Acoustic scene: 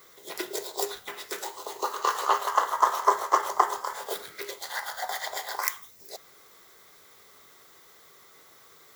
restroom